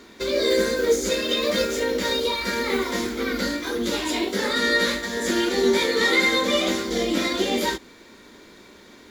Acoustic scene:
cafe